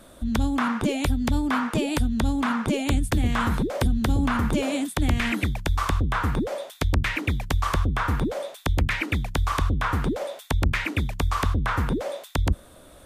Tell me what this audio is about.
coming dance
a song for dance
120bpm, beat, break, breakbeat, distorted, drum, funk, hip, hop, loop, sfx, trace